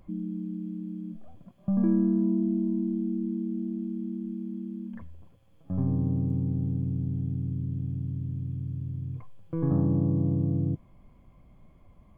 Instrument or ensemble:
electric guitar